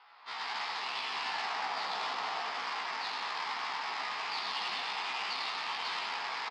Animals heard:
American Goldfinch, Red-eyed Vireo